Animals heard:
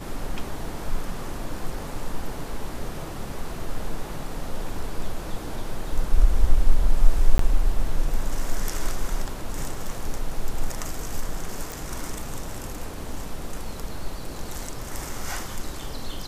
Black-throated Blue Warbler, Ovenbird